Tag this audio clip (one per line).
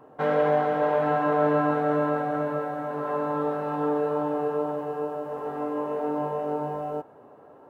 stretching
transformation
trombone